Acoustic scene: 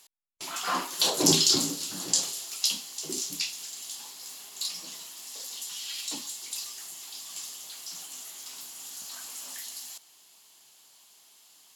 restroom